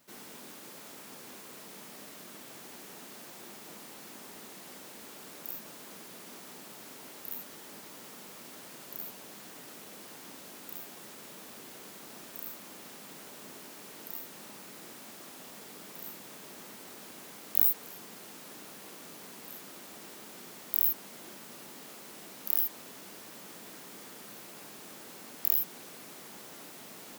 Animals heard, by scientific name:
Isophya clara